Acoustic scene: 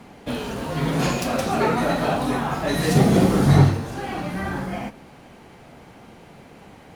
restaurant